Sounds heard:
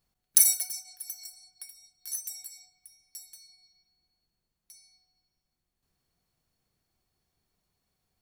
bell